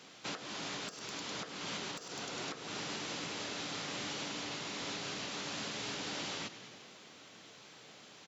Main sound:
valve